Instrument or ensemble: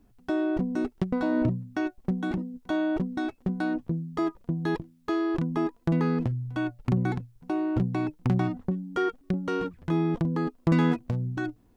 acoustic guitar